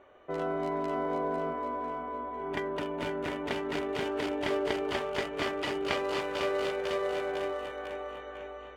Heavily processed guitar harmonics processed through a DigiTech 2101 Artist Pro processor. Recorded late at night in Collingswood, NJ, USA. Can you tell?